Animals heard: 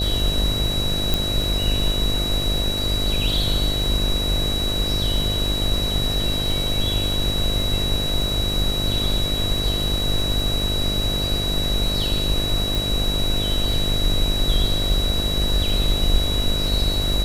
Blue-headed Vireo, Eastern Wood pewee, Hermit Thrush, Ovenbird